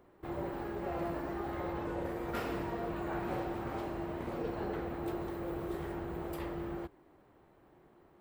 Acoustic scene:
crowded indoor